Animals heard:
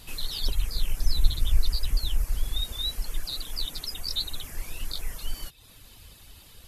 Eurasian Skylark